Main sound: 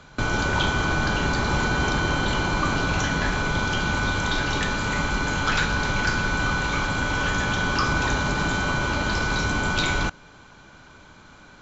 pump